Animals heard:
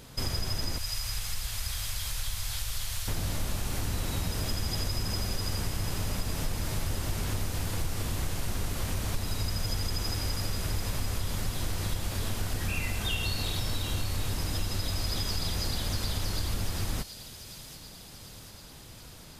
Black-capped Chickadee, Dark-eyed Junco, Ovenbird, Swainson's Thrush